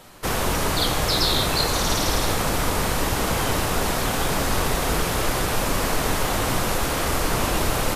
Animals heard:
Fox Sparrow, Western Tanager